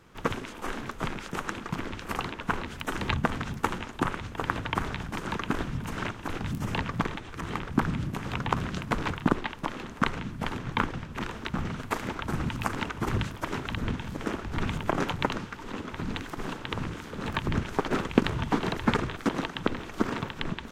walking footsteps running